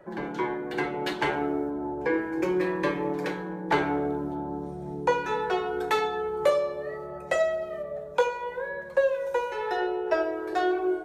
I played 2 minutes of the classic Mei Hua San Nong (梅花三弄), and recorded it with iPhone.
Gu, Chinese, string, music, Zheng, ancient, instrument